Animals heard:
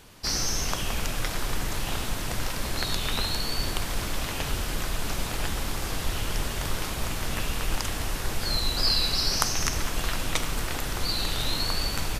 Black-throated Blue Warbler, Eastern Wood pewee, Red-eyed Vireo